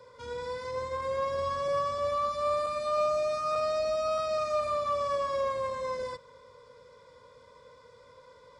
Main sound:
crying